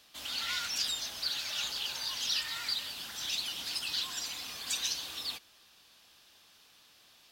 birds singing in my garden in february. I had to edit(cut out) the sound a bit to get rid of some car noises in the background. And I used a bit highpass filtering to get rid of unwanted noises.
ambient, singing, birds, ambiance, spring, bird, germany, garden, field-recording, nature